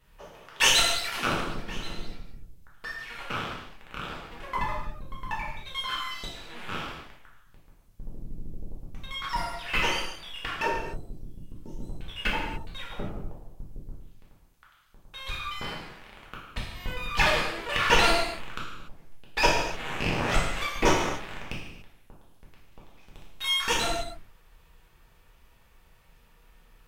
Modular synth - 1 April
diy, synthesizer, modular, analog